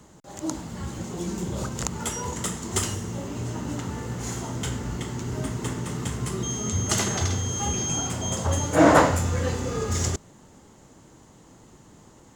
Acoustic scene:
cafe